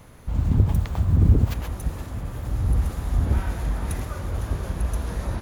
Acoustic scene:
residential area